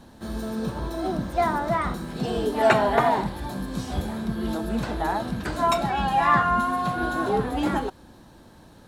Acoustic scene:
restaurant